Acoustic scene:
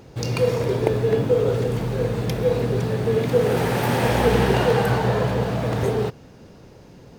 restaurant